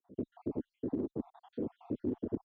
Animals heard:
Red-eyed Vireo